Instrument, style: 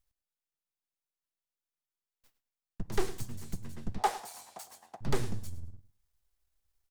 drum kit, neworleans